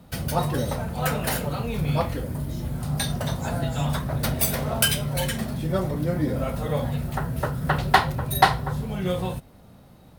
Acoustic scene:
restaurant